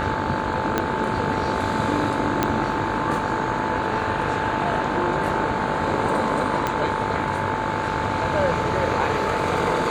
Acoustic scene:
street